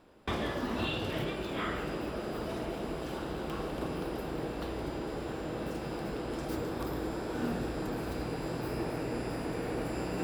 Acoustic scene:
subway station